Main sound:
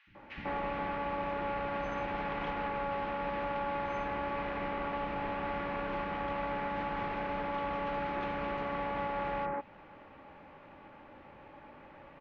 fan